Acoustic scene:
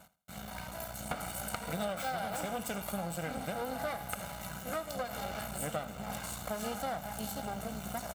restaurant